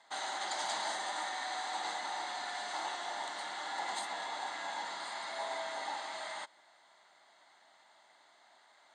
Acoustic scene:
subway